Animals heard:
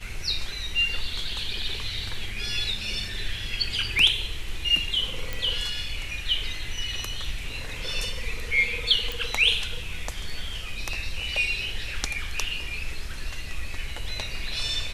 Hawaii Amakihi, Hawaii Creeper, Iiwi, Red-billed Leiothrix